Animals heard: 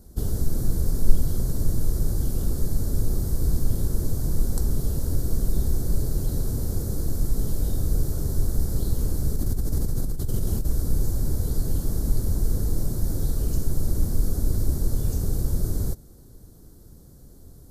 Red-eyed Vireo